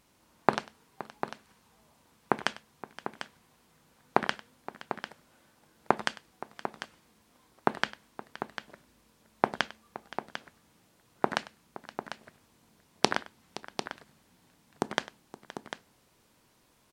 Footsteps, Shoes, Tile, Slow
Hard-soled shoes on a tile floor with a slow pace. Recorded using a Shure SM58 microphone.